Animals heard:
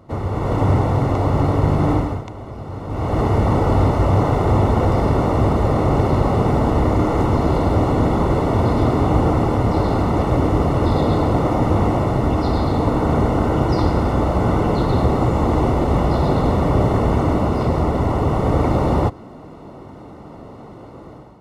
American Goldfinch